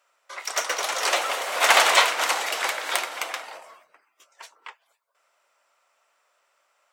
This is the sound of a typical garbage door being opened.